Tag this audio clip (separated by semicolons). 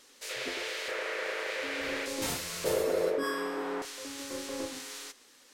acusticos; eletronicos